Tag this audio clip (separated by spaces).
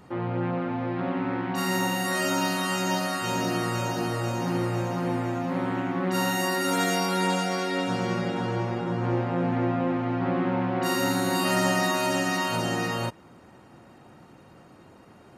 ambience ambient atmosphere background bridge dark deep drive drone effect electronic emergency energy engine future futuristic fx hover impulsion machine noise pad Room rumble sci-fi sound-design soundscape space spaceship starship